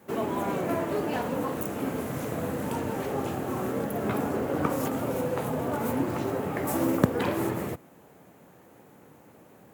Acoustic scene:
crowded indoor